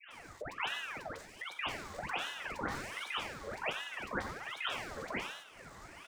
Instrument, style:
drum kit, rock